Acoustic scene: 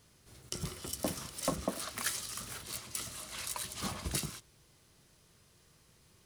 kitchen